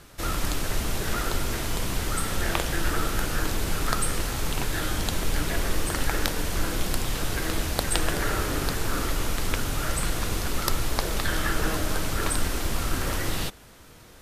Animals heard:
American Crow, Red-winged Blackbird